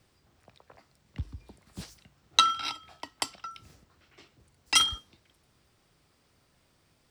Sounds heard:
cutlery dishes